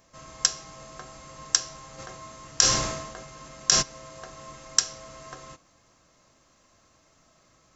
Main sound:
valve